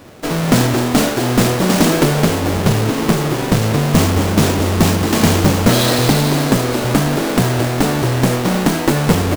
Tic Tac Drum Beat Loop
Drum loop with electric guitar at the end
beat, drum, Guitar, loop